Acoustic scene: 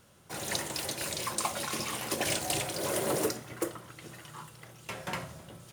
kitchen